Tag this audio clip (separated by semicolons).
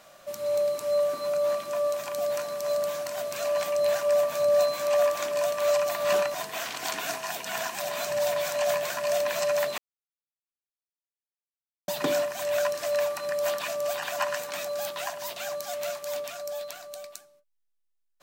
Belgium; Brussels; Jans; Molenbeek; Regenboog; Sint; Soundscape